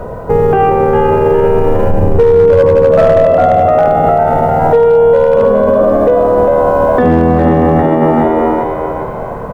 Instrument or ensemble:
solo piano